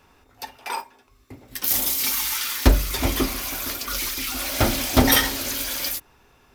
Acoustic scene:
kitchen